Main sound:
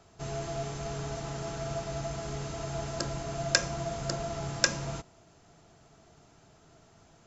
valve